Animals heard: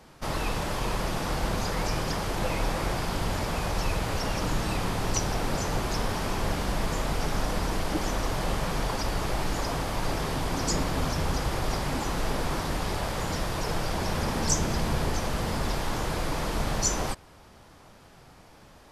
Rufous-capped Warbler